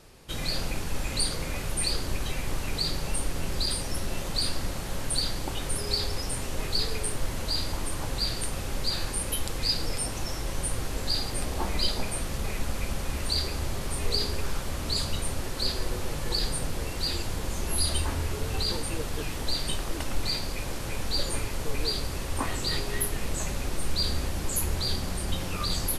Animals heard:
Chestnut-capped Brushfinch